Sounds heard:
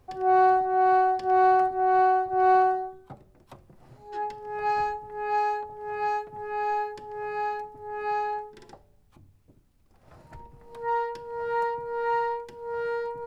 organ, keyboard (musical), musical instrument, music